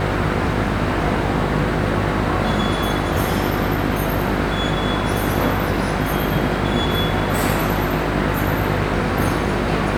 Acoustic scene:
subway station